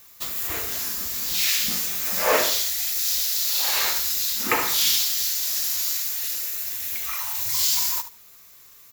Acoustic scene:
restroom